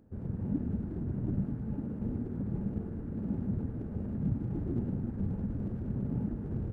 1108 CLEAVER-D#-1-TMc
samples have note mapping data embedded in them and will automatically map to the proper keyboard keys in a sampler. Europa's wavetable technology enables sounds to span a wider range than straightforward sampling technology without "munchkinization". samples are looped to play indefinitely. thank you sugu14 for such nice samples to work with!
hit, metal